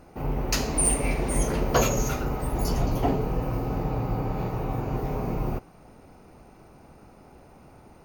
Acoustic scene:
elevator